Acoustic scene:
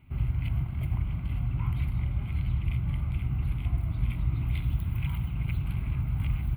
park